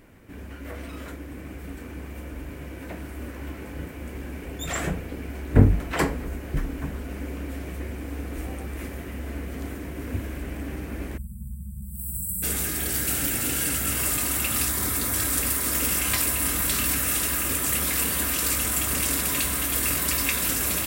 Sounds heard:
door open close, running water